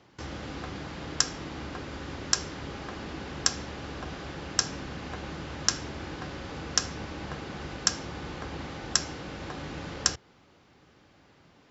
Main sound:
valve